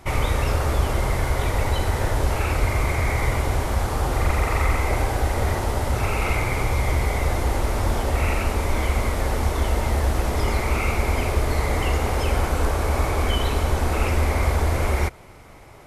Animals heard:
unidentified bird